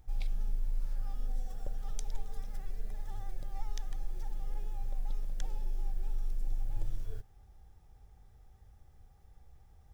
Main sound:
mosquito